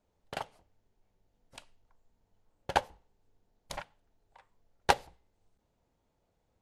Picking up a plastic card shuffler and putting it down on a hard wooden surface a few times
pick-up, wood, impact, item, put-down, pastic, table